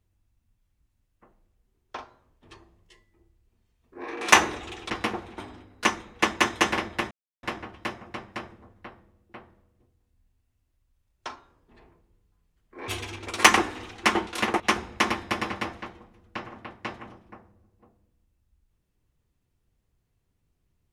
metal bender creaks clacks bending creaks harder
bender, bending, clacks, creaks, metal